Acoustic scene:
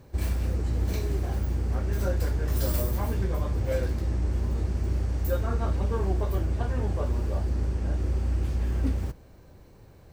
bus